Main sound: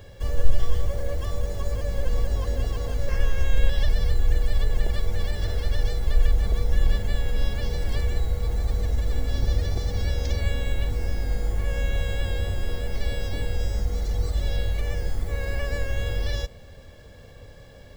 mosquito